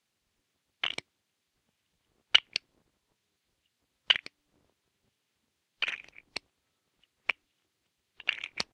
Lego Clicks
One of several classic Lego star wars sounds that i recreated based on the originals. It was interesting...legos didn't really make the right sounds so I used mega blocks.
block, build, click, crash, explode, fall, form, lego, mega, star, wars